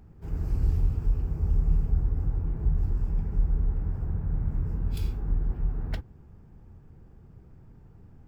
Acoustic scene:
car